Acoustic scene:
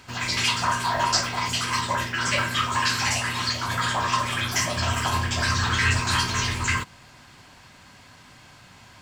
restroom